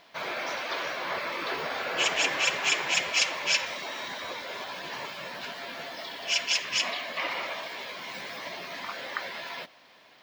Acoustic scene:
park